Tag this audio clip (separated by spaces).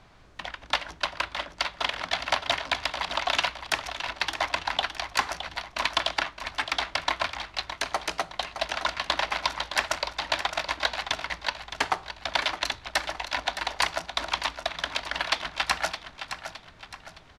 Keyboard Typing computer